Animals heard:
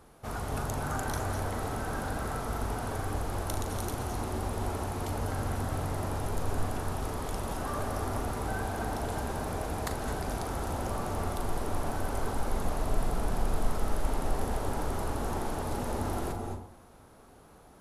Canada Goose